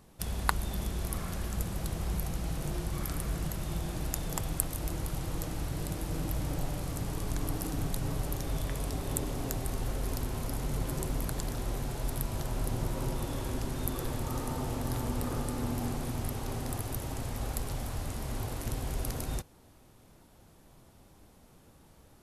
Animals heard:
Red-bellied Woodpecker